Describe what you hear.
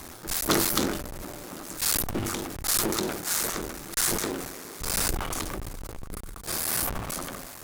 Squirting from a spray bottle a few times
wet, bottle, window-cleaner, stereo, liquid, squirt, spray, spraybottle